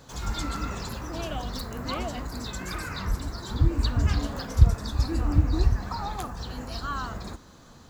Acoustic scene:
park